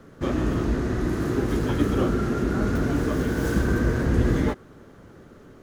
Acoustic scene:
subway